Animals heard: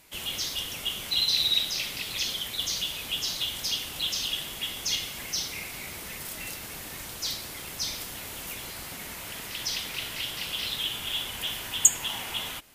Northern Double-collared Sunbird